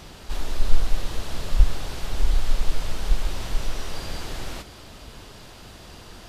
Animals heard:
Black-throated Green Warbler